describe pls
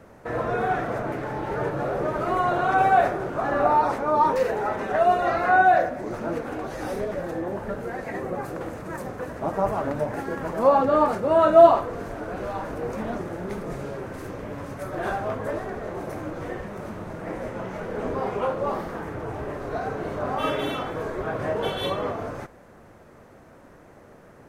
An early evening walk through the streets of Khan El Khalili bazaar in Cairo, Egypt.
bazaar, Egypt, Khan, souk, El, Khalili, market, souq, Cairo